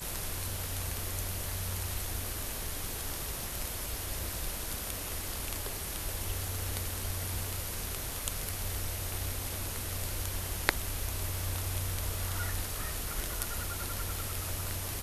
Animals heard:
Erckel's Francolin